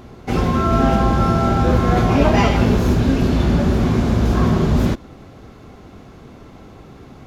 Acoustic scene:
subway